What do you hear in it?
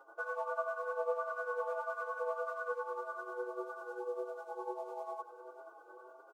A cold pad. A complex chord transposed down 4 times.
123bpm